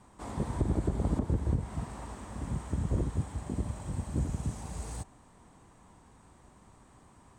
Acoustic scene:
street